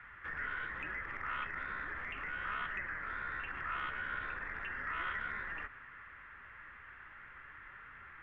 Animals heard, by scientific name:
Leptodactylus latrans, Scinax perereca, Sphaenorhynchus surdus